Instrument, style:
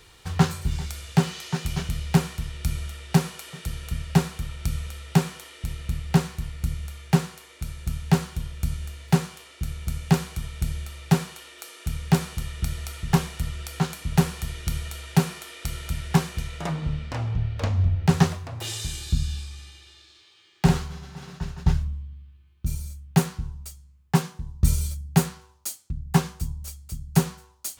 drum kit, rock